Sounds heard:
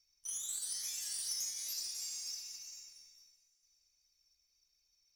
chime, bell